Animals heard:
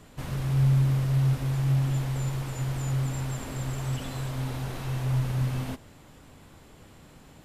Golden-crowned Kinglet, Mountain Chickadee, Red-breasted Nuthatch, Western Tanager